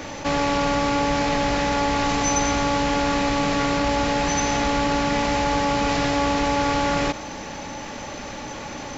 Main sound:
fan